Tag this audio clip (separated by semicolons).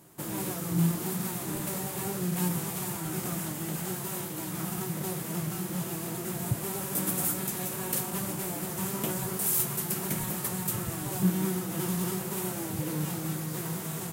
flies; summer